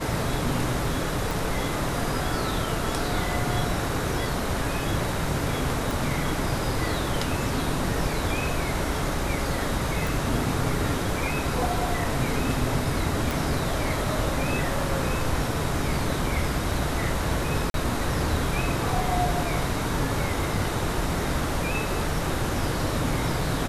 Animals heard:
Yellow-backed Oriole